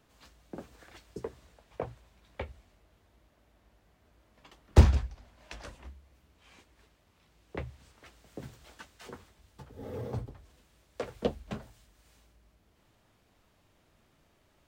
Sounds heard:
footsteps, window open close